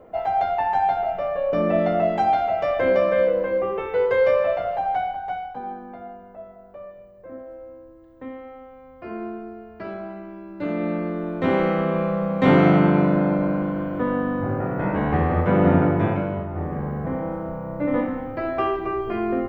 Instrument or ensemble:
solo piano